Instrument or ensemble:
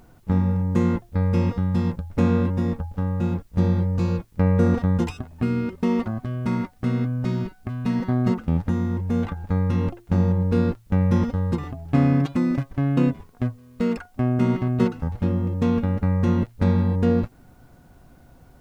acoustic guitar